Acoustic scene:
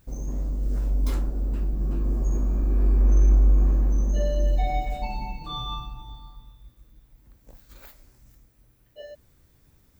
elevator